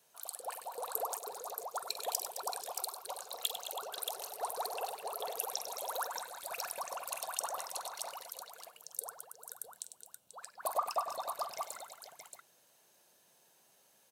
running water bubbles-02
many bubbles made with air-filled bottle
under water of a sink
this one has smaller and continuous bubbles
recorded with sony MD recorder and stereo microphone
bubbles, environmental-sounds-research, running